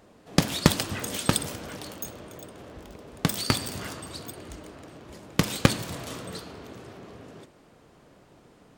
adult professional boxer hits punching bag with trainer comments in Russian 04
Professional boxer hits punching bag while training routine, his trainer gives some comments in Russian language. Huge reverberant gym.
Recorded with Zoom F8 field recorder & Rode NTG3 boom mic.
punch, trainer, kid, punching-bag, box, Russian, hits, sport, fighter, boy, training, punching, boxing